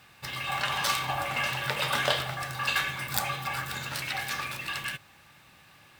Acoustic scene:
restroom